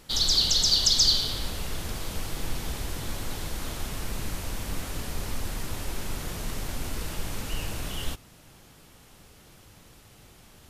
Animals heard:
Ovenbird, Scarlet Tanager